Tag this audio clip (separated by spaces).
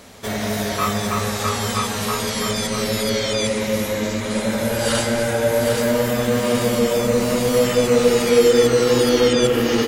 Alien Ambient Audio Background Creepy Dub Dubstep Effect Electronic Funny halloween Noise Sound Spooky Synth Weird